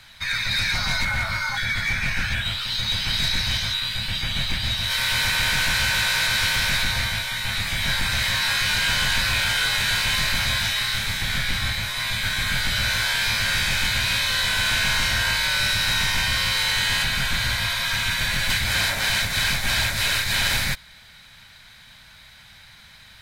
Modular Noise Bits 7
These samples were cut from a longer noise track made in Glitchmachines Quadrant, a virtual modular plugin. They were further edited with various effects.